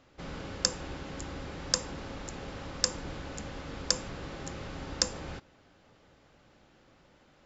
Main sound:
valve